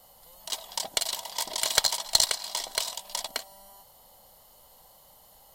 Recording of automatic change counter recorded direct with clip on condenser mic. From inside on the bottom with coins.